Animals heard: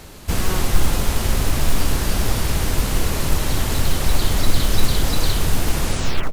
Ovenbird